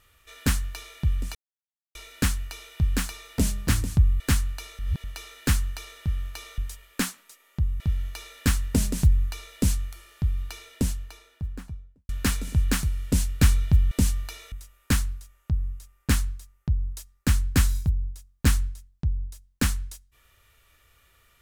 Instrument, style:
drum kit, rock